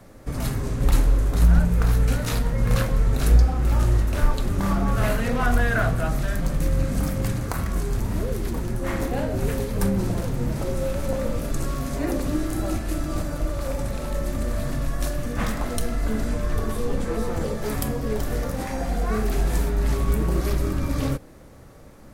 street sounds plus music
Nadezhda district, Sliven, Bulgaria
This is an important Roma "Ghetto" in Bulgaria.